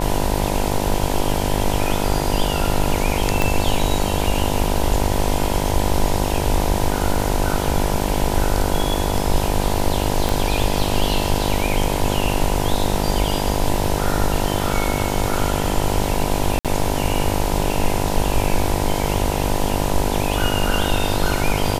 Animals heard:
American Crow, American Robin, Black-throated Green Warbler, Hermit Thrush, Ovenbird, Scarlet Tanager